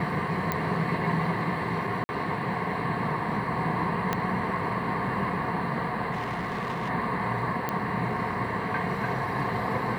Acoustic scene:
street